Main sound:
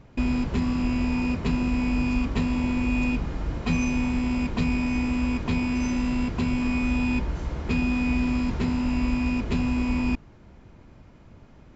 slide rail